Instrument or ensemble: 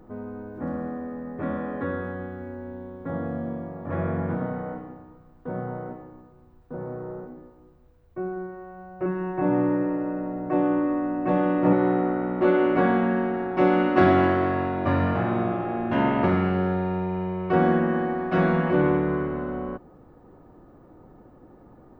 solo piano